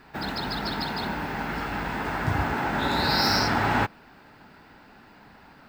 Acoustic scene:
street